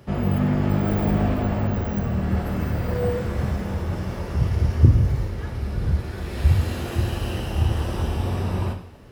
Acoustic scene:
street